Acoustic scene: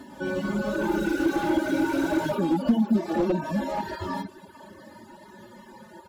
cafe